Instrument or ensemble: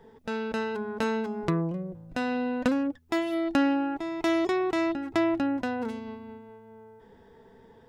acoustic guitar